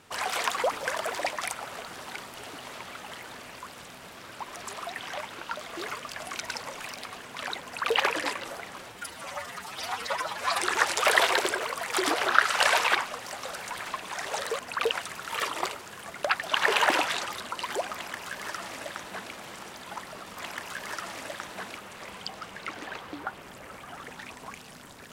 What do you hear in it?
Recorded with a small zoom close to Eskifjörður in austfirðir near the ocean at night. in the distance is an aluminium factory.
nature, night